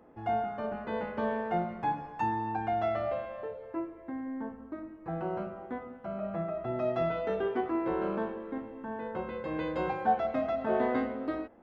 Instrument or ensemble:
solo piano